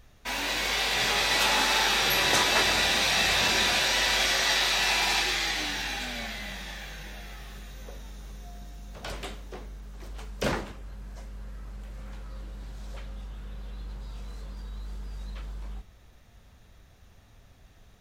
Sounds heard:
vacuum cleaner, window open close